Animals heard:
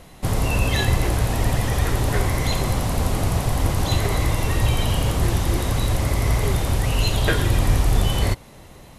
American Robin, Wood Thrush